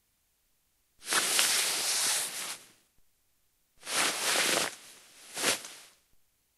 Clothing Rustle Nylon
rustle, Nylon, cloth, cotton, movement, clothes, foley, dressing, acrylic, clothing, jacket, handle